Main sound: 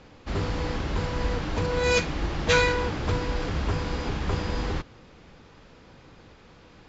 slide rail